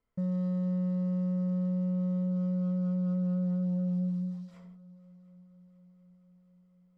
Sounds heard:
wind instrument and woodwind instrument, musical instrument, music